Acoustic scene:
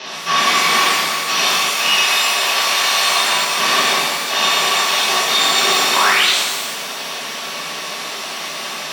kitchen